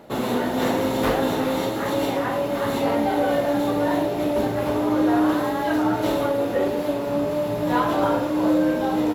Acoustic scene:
cafe